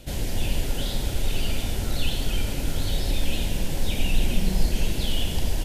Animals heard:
Red-eyed Vireo